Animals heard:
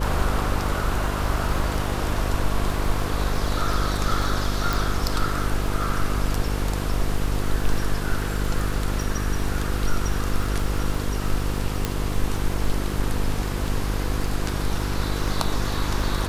American Crow, Ovenbird